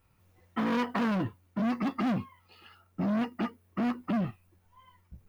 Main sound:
throat clearing